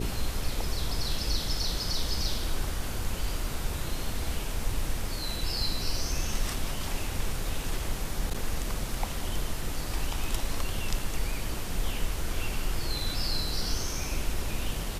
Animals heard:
Black-throated Blue Warbler, Eastern Wood pewee, Ovenbird, Scarlet Tanager